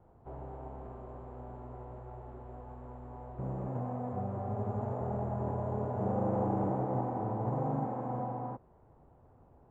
Short Jam on Weird Microtonal Organ-Flute-Synth
ambient, atmosphere, avantgarde, drone, experimental, flute, microtonal, organ, synth, synthesizer, weird, xenharmonic